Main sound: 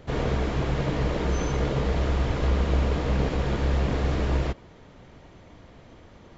fan